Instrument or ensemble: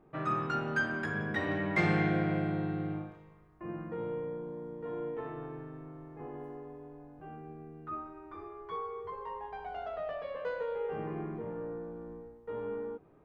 solo piano